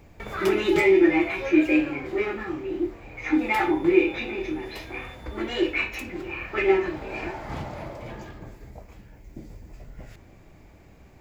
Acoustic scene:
elevator